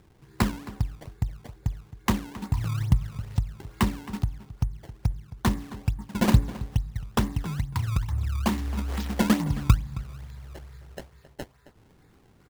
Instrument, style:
drum kit, pop